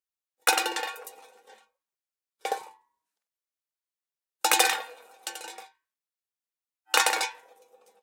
Studio recording of a medium sized empty tin metal can falling and rolling over concrete floor.
GEAR:
Oktava MK-012
Orion Antelope
FORMAT: